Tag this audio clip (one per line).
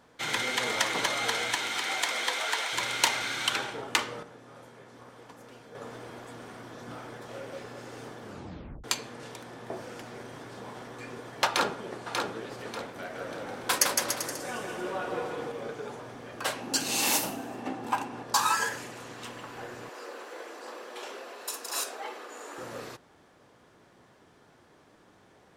barista
cappucino
coffee
espresso
shop